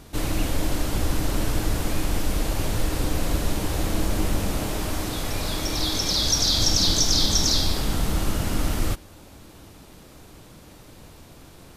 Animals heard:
Ovenbird